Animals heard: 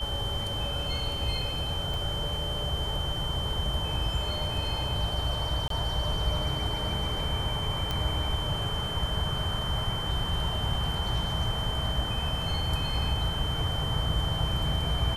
Blue Jay, Northern Cardinal, Swamp Sparrow